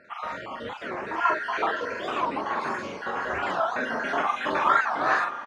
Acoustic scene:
crowded indoor